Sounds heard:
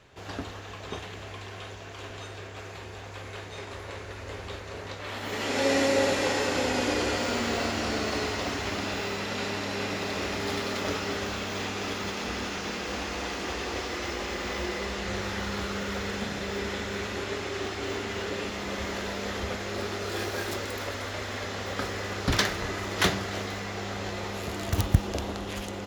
door open close, keychain, vacuum cleaner